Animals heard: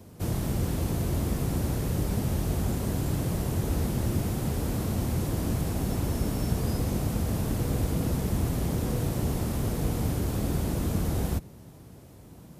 Black-throated Green Warbler